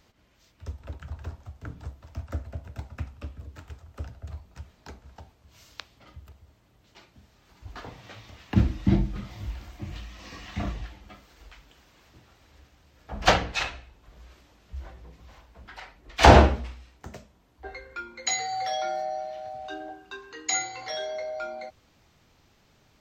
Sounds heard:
bell ringing, door open close, footsteps, keyboard typing, phone ringing